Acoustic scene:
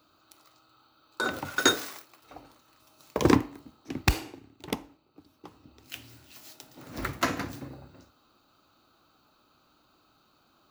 kitchen